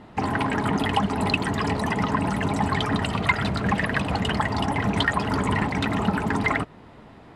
A recording made of a icy stream at a point where the water was actually running underneath a thin mantle of ice.
Made on February 2nd, 2014.
Equipment used: Zoom H4N using the internal built-in microphones.